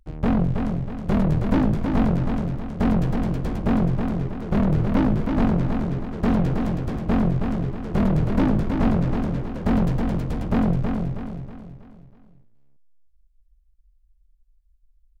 Infiltration music punk for your indie game
🌟 Podcast of free content 🌟
βœ… Join us on π —¬π —Όπ ˜‚π —§π ˜‚π —―π —²:
βœ… π —§π —²π —²π ˜€π —½π —Ώπ —Άπ —»π —΄ store:
βœ… π —™π —Ώπ —²π ˜€π —Όπ ˜‚π —»π —± page (foley for beginners):
❀️𝗦𝗨𝗣𝗣𝗒π —₯𝗧 𝗨𝗦 π —ͺπ —œπ —§π —› 𝗔 π —Ÿπ —œπ —žπ —˜ 𝗔𝗑𝗗 𝗦𝗛𝗔π —₯π —˜!
16-bits, 8-bits, action, beat, bit, bso, drum, indie-game, infiltration, loop, music, punk, theme, videogame